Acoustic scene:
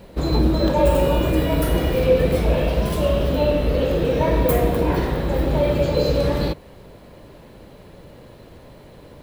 subway station